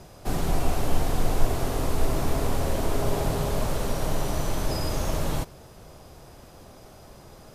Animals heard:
Black-throated Green Warbler